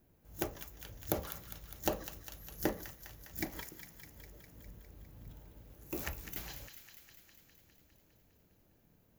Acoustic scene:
kitchen